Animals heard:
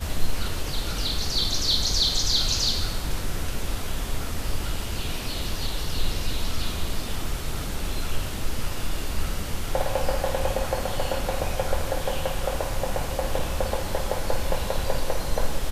American Crow, Black-throated Green Warbler, Ovenbird, Red-eyed Vireo, Winter Wren, Yellow-bellied Sapsucker